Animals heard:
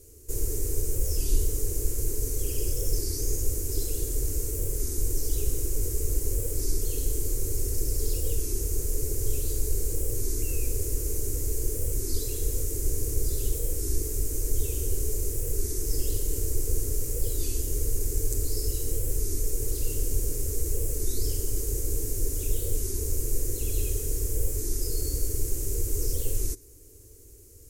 Black-throated Blue Warbler, Broad-winged Hawk, Great Crested Flycatcher, Red-eyed Vireo